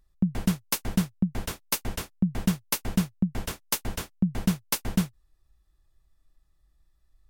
Drum Machine-Like Loop
This sounds kinda like a drum machine. I created in Audacity by generating various chirps and noises and editing them. It is 120 BPM.